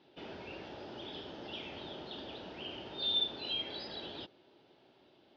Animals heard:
Black-headed Grosbeak, Hermit Thrush, Hermit Warbler